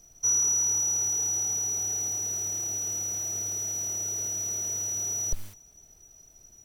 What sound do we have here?
DDRM preset #14 - F9 (125) - vel 90
Single note sampled from a Deckard's Dream DIY analogue synthesizer that I built myself. Deckard's Dream (DDRM) is an 8-voice analogue synthesizer designed by Black Corporation and inspired in the classic Yamaha CS-80. The DDRM (and CS-80) is all about live performance and expressiveness via aftertouch and modulations. Therefore, sampling the notes like I did here does not make much sense and by no means makes justice to the real thing. Nevertheless, I thought it could still be useful and would be nice to share.
Synthesizer: Deckard's Dream (DDRM)
Factory preset #: 14
Note: F9
Midi note: 125
Midi velocity: 90